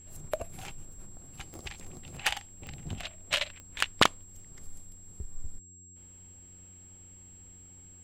Opening and closing a plastic container full of bubblegum
This is an Orbit bubblegum container being opened and closed to get the popping sound.
bottle, bubblegum, container, percs, plastic